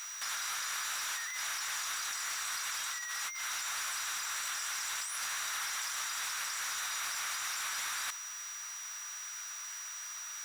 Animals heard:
Black-capped Tanager, Yellow-backed Oriole